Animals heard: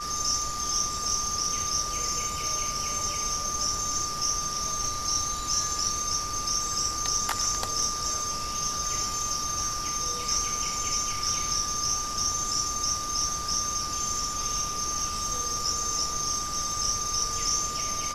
Black-faced Antthrush, Black-throated Antbird, Blue-gray Saltator, Thrush-like Wren, Undulated Tinamou, White-winged Becard